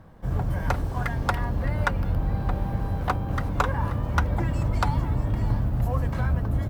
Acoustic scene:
car